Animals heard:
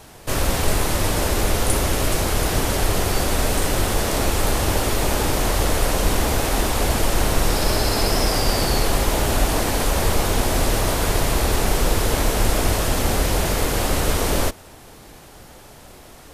Orange-crowned Warbler, Pacific-slope Flycatcher